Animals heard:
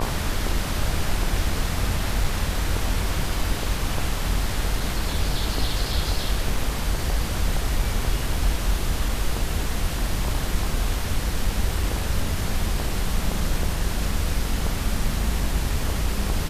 Hermit Thrush, Ovenbird